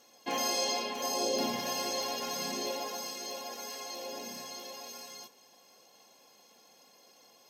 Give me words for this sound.
creepy backround noize
haloween, music, creepy, nozie, backround